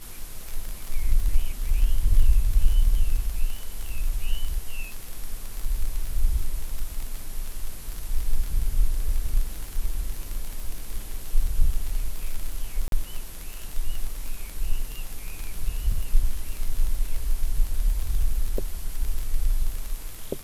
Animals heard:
Chinese Hwamei